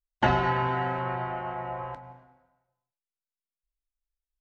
Dissonant Piano Stinger
Ugly piano chord, jarring stinger.
Recordist Peter Brucker / recorded 4/19/2018 / sm 58 microphone / old out of tune piano in a basement
chord, dissonant, piano, stinger, sudden